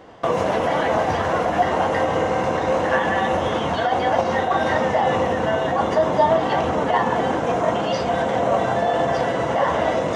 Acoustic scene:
subway